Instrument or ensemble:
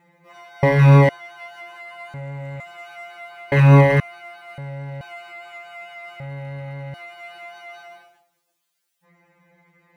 cello